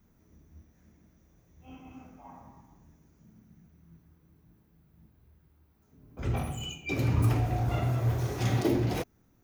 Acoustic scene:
elevator